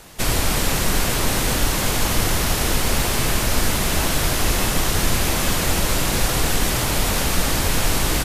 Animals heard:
Red-breasted Nuthatch